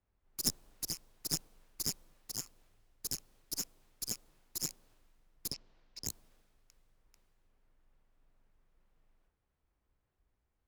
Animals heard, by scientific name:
Thyreonotus corsicus